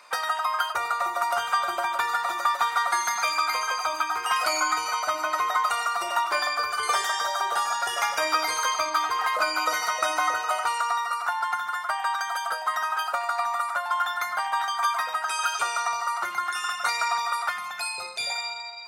fast ukulele
A ukulele warped into a fast tune.Hope you like it!